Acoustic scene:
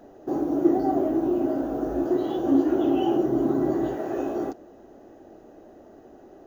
park